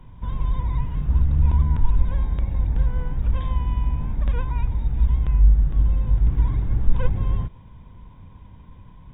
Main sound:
mosquito